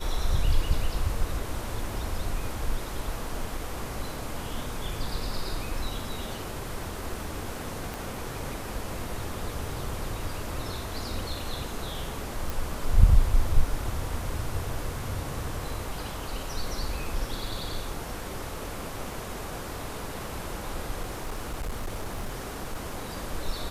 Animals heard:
Fox Sparrow